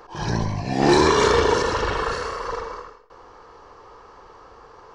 Dragon roar. My vocals, slowed down.